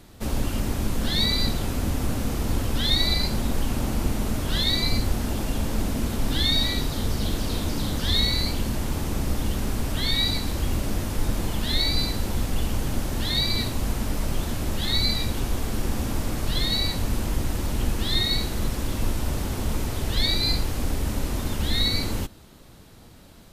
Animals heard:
Hermit Thrush, Ovenbird, Red-eyed Vireo